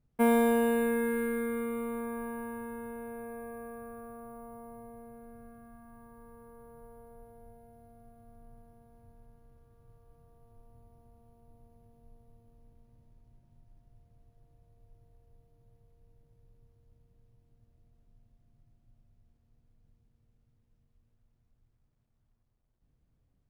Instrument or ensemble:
grand piano